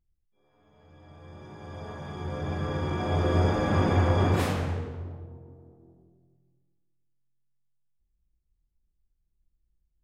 Robo Walk 01E
Orchestral suspense cluster using various instruments in a crescendo fashion.